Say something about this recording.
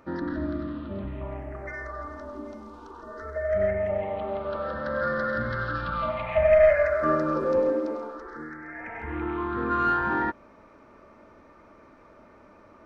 Piano Ambiance 10 [Bpm 90]
Ambiance, Ambience, Ambient, Atmosphere, Cinematic, Drums, Loop, Looping, Piano, Sound-Design, commercial